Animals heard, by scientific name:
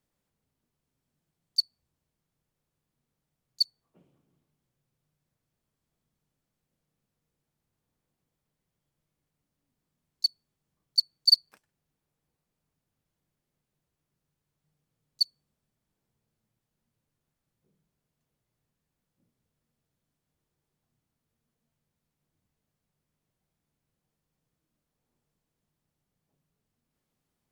Gryllus bimaculatus